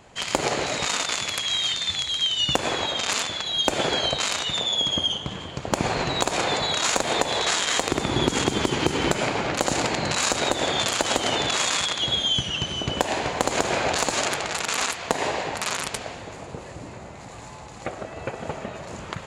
Here is a firework show sound effect. Recorded on July 4th 2020.
Enjoy!